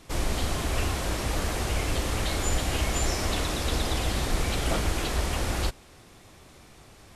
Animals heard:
Common Grackle, Song Sparrow